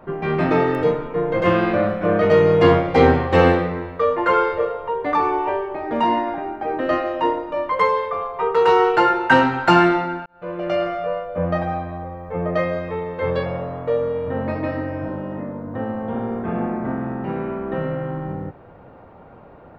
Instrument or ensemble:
solo piano